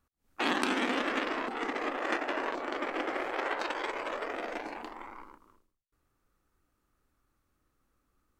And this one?
Marble, Rolling on Wood, A
Audio of a glass marble rolling around on a wooden floor. I recorded this for a screen scoring and sound design recreation task for the 2016 short film "Dust Buddies", the result can be seen here.
An example of how you might credit is by putting this in the description/credits:
The sound was recorded using a "Zoom H6 (XY) recorder" on 12th April 2018.
wooden, roll, rolling